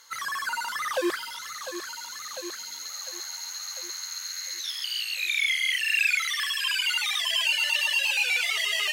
blake pad 2-97
This is part of a series of experimental synthesized tracks I created using a Korg Kaoss Pad. Performed and recorded in a single, real-time situation and presented here with no added post-production.
The KAOSS PAD lets you control the effect entirely from the touch-pad in realtime. Different effect parameters are assigned to the X-axis and Y-axis of the touch-pad and can be controlled simultaneously, meaning that you can vary the delay time and the feedback at the same time, or simultaneously change the cutoff and resonance of a filter. This means that complex effect operations that otherwise would require two hands on a conventional knob-based controller can be performed easily and intuitively with just one hand. It’s also easy to apply complex effects by rubbing or tapping the pad with your fingertip as though you were playing a musical instrument.
electronics, space